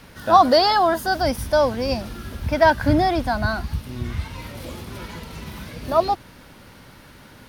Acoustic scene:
park